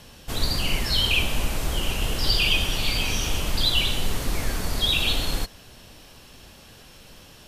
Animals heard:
Black-throated Green Warbler, Red-eyed Vireo, Scarlet Tanager, Veery